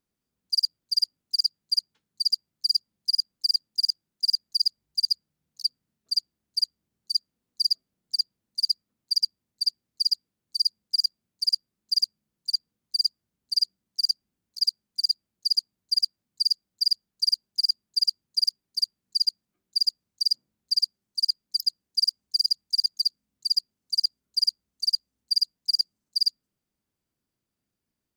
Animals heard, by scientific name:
Acheta domesticus